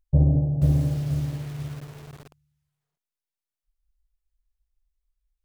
11 virus METALTANK
Exotic Electronic Percussion 5
electronic, exotic, percussion